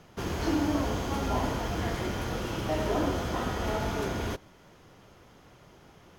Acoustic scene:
subway station